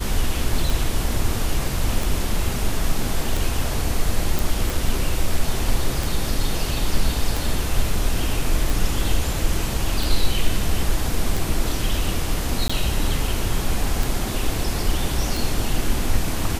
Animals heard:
Blue-headed Vireo, Ovenbird, Red-eyed Vireo